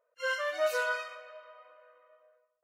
roll-ok
This is a notification for so-so roll in an online game. Created in GarageBand and edited in Audacity.